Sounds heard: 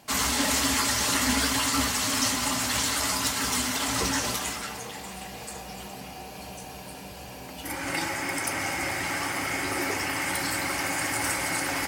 running water, toilet flushing